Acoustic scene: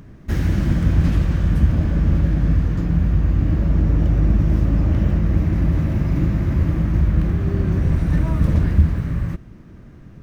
bus